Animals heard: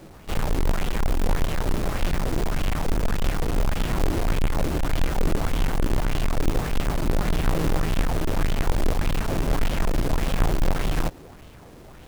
Dark-eyed Junco